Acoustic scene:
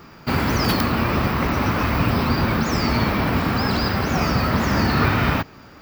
park